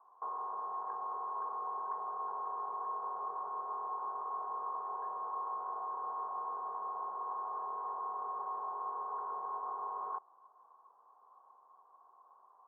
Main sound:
pump